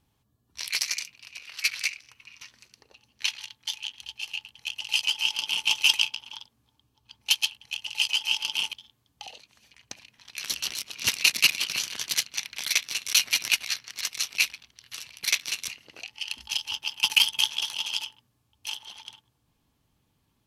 Pill Bottle & Pills
Pill bottle opened, pills emptied, put back inside, and bottle closed.